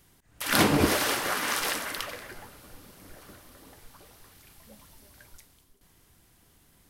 Splash, Jumping, G
Raw audio of someone jumping into a swimming pool. Browse the pack for more variations.
An example of how you might credit is by putting this in the description/credits:
The sound was recorded using a "H1 Zoom recorder" on 14th August 2016.
swimming, jumping, pool, splash, jump, splosh, splashing